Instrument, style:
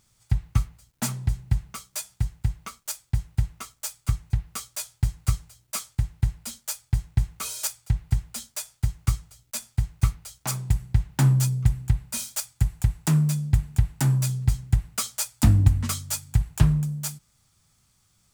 drum kit, latin